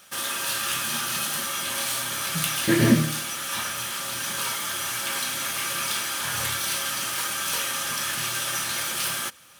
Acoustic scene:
restroom